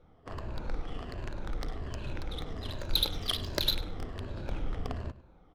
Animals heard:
Ovenbird, Red-eyed Vireo